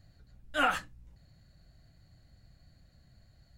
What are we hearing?
35-voz dolor2
pain voice sound
sound, male, voice, pain